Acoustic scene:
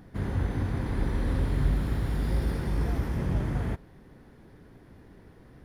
street